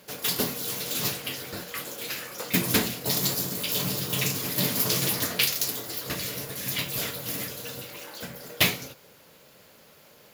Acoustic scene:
restroom